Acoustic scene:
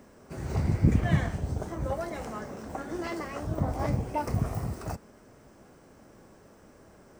residential area